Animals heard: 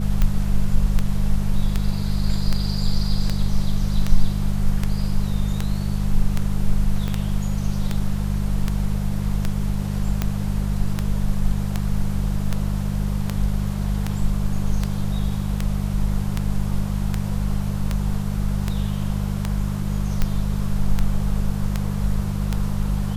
Black-capped Chickadee, Blue-headed Vireo, Eastern Wood pewee, Ovenbird, Pine Warbler